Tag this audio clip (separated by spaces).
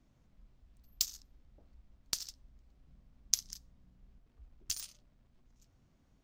coins change pile hit coin penny dime